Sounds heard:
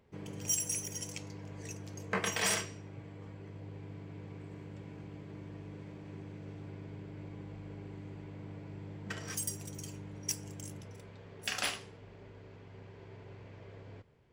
keychain, microwave